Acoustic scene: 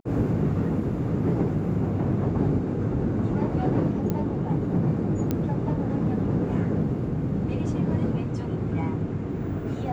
subway